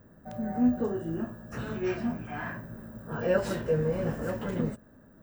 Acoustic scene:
elevator